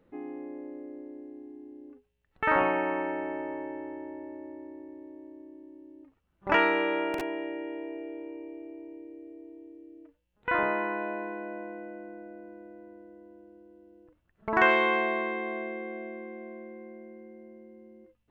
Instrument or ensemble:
electric guitar